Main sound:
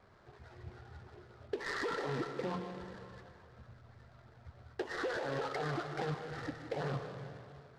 cough